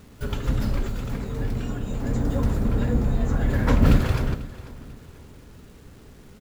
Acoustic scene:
bus